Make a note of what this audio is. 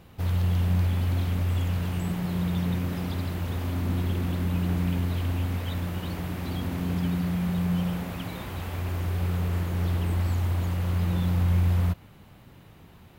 20180221 plane.over.forest
Rumble of an airplane overheading pine forest, with wind on trees and many bird (mostly Warbler) calls. Sennheiser MKH 60 + MKH 30 into Shure FP24 preamp, Tascam DR-60D MkII recorder. Decoded to mid-side stereo with free Voxengo VST plugin
airplane, birds, nature